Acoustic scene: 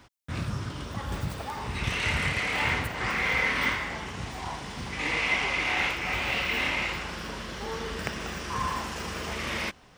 residential area